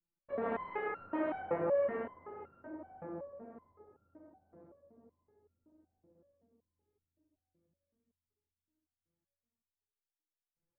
Gas pistol shot recorded in Humprecht castle in Czech.
It can be used with convolution reverbs.
castle, convolution, czech, hall, impulse, response, reverb